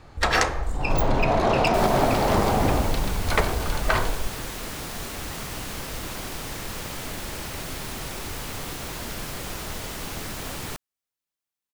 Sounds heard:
door, domestic sounds and home sounds